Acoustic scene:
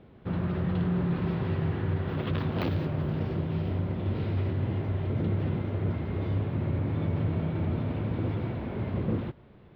bus